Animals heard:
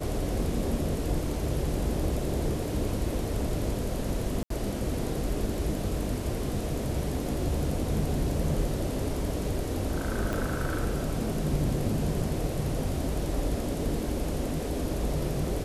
Downy Woodpecker